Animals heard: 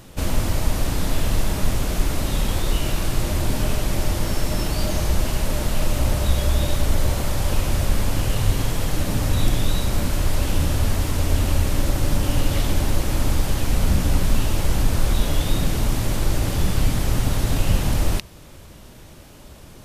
Black-throated Green Warbler, Eastern Wood pewee, Red-eyed Vireo